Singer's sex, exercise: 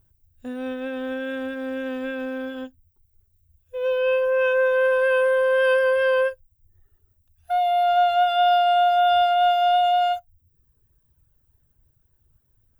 female, long tones